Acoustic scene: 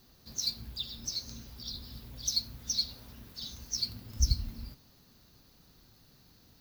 park